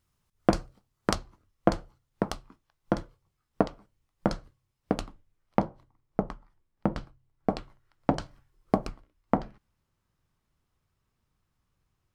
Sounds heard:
walk and footsteps